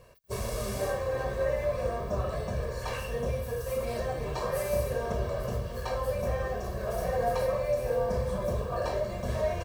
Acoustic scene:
cafe